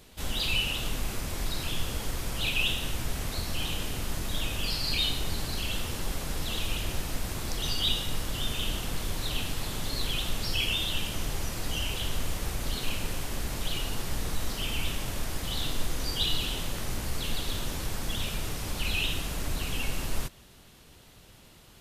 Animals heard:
Black-and-white Warbler, Ovenbird, Red-eyed Vireo